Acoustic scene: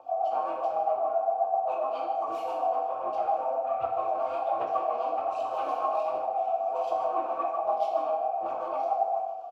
car